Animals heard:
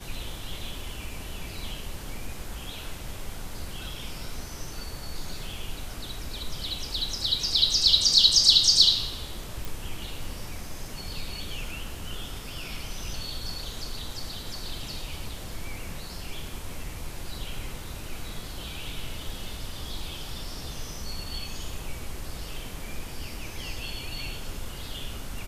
Black-throated Green Warbler, Ovenbird, Red-eyed Vireo, Scarlet Tanager, Tufted Titmouse, Veery